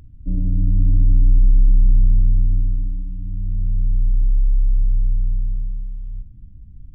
Gong - percussion 14 03
Gong from a collection of various sized gongs
Studio Recording
Rode NT1000
AKG C1000s
Clock Audio C 009E-RF Boundary Microphone
Reaper DAW
clang, drum, gong, iron, chinese, ting, percussive, metal, percussion, steel, metallic, bell, hit